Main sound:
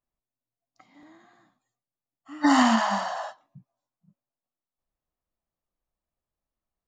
sigh